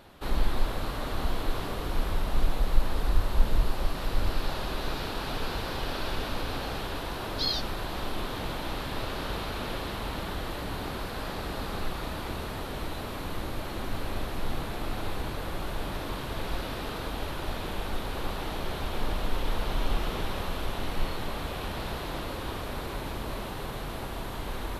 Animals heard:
Hawaii Amakihi